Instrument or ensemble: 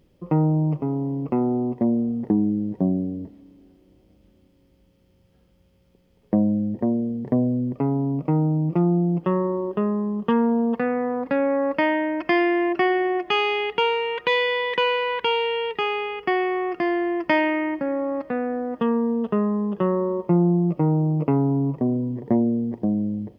electric guitar